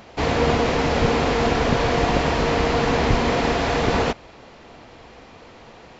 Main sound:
fan